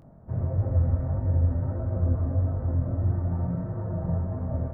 Church Drone
Edited from Orchestral Music.
drone, music, atmosphere